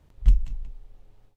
A low-frequency bump picked up with the microphone from moving the stand of a condenser microphone.
Microphone: Rode NT1000
Preamp: ART DPSII
Soundcard: RME Hammerfall Multiface
condenser, move, microphone